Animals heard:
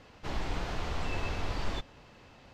Hermit Thrush